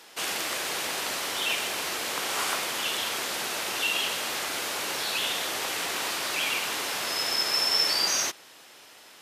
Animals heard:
Black-throated Green Warbler, Red-eyed Vireo